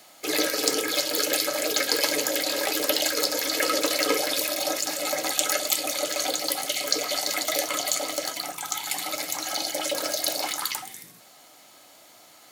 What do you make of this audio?
Male, urinate, piss into toilet bowl, 2x
Male long piss urinate into toilet bowl. I was drunk XD